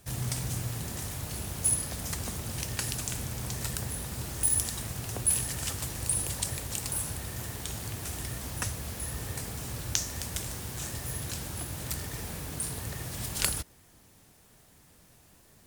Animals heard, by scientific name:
Oecanthus fultoni